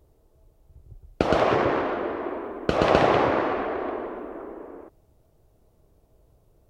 Maxim Russian machinegun distant
Maxim, russian 2nd world war powerful machine gun, distant, distance to gun about 200 meters. Recorded with H4N 4 track mode, with MKH60 and internal mics for delay and reverb.
authentical, gun, guns, II, Machinegun, russian, war, world, WW, WWII